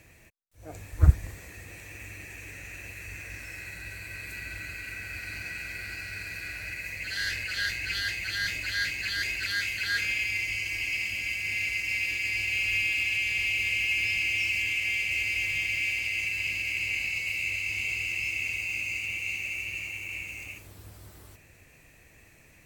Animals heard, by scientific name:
Psaltoda moerens